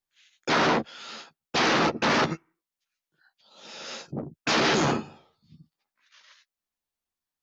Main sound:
cough